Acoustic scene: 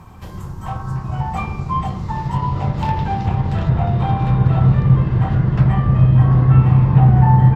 elevator